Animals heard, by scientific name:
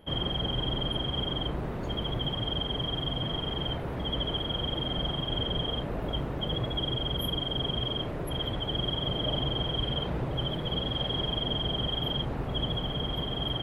Teleogryllus commodus